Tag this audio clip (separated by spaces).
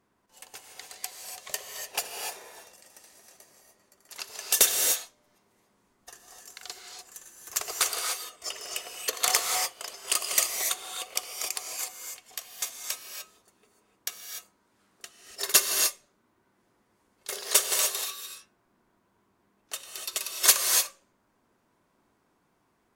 petroleum lantern petroleum-lamp night lighting retro lamp oil light